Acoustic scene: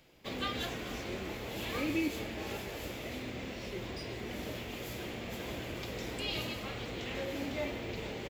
cafe